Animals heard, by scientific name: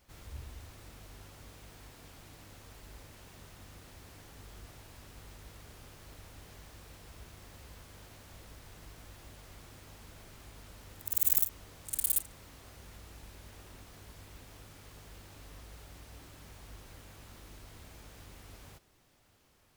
Euthystira brachyptera